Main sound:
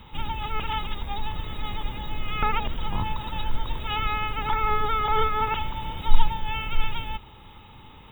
mosquito